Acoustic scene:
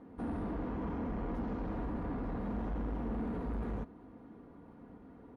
residential area